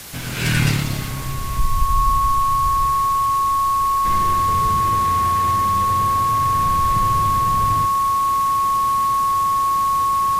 Cars and motorbikes passes
Calm passes of cars and bikes in via Flaminia, Rome.
car, field-recording, motorbikes, traffic